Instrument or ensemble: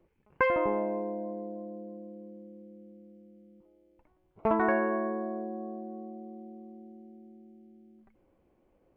electric guitar